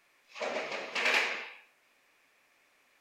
weird-sound
Weird strange sound. Visit the website and have fun.
experimental, weird